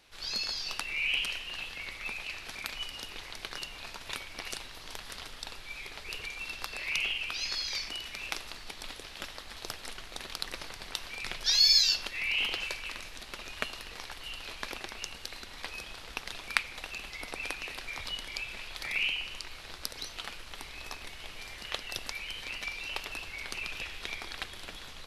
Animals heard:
Hawaii Amakihi, Omao, Red-billed Leiothrix